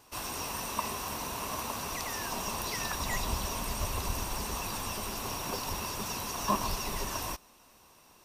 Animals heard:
African Emerald Cuckoo